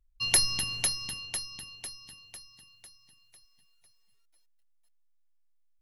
ding on a metal cup with added delay